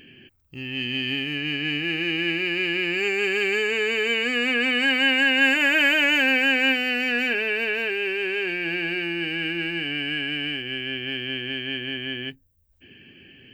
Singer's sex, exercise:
male, scales